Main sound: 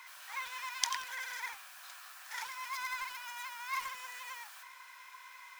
mosquito